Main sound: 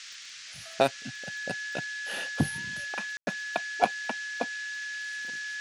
laughter